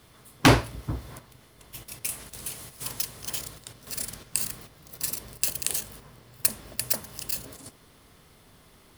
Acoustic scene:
kitchen